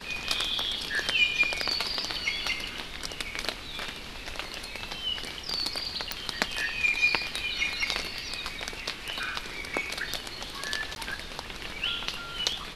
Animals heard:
Apapane, Hawaii Amakihi, Iiwi, Omao